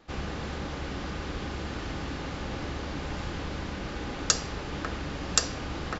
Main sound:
valve